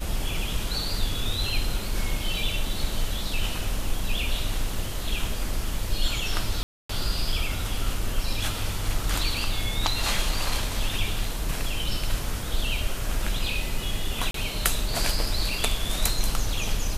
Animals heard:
Black-throated Blue Warbler, Blackburnian Warbler, Eastern Wood pewee, Hermit Thrush, Red-eyed Vireo